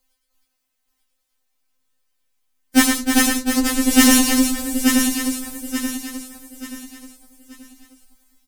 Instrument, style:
drum kit, hiphop